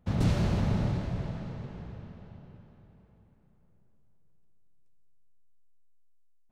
CringeScare 3hit fast
This is a modified version of "CringeScare" that includes an added boom, followed by 2 more. Has a more forceful feel to it than the original. There are 2 versions of this remix, this is the faster one. Requested by Cainmak.